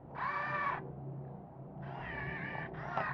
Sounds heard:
camera, mechanisms